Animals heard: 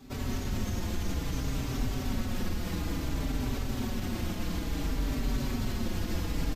Black-and-white Warbler, Yellow-rumped Warbler